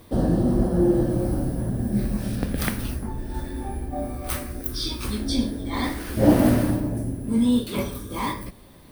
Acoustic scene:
elevator